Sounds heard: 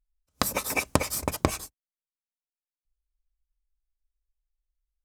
writing, domestic sounds and home sounds